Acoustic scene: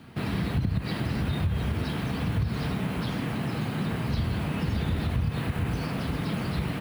park